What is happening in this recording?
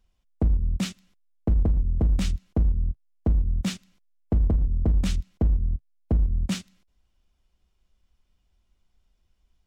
Beefy Kick n Snare 84 bpm
84bpm, beat, beefy, drumloop, hard, kick, loop, sample, snare